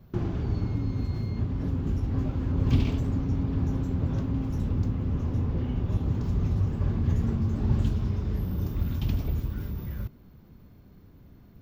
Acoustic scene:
bus